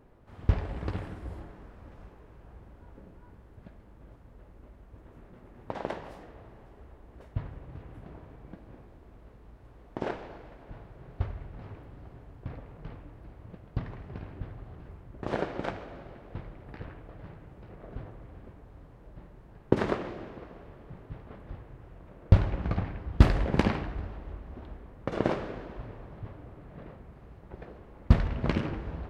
Distant fireworks outdoor in Ottawa
ZoomH1
2015
city, fireworks, distant, loud, fire, work, explosion, hit, far